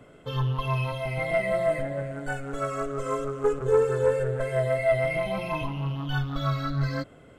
this is a tribute 2 Russian tennis player Yelena Dementieva. Oh my god, she's gorgeous! recorded with Freeware Cheeze Machine in Logic Express..